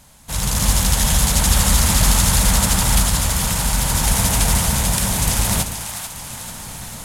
This is the recording field watering sprinklers.
Recorded with Sound Devices 302 + 2x Primo EM172 Omnidirectional mics.
field, field-recording, sprinkler, water, watering